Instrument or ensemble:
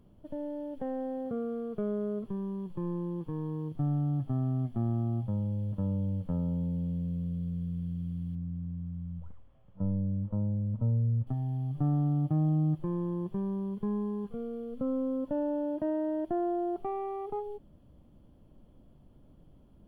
electric guitar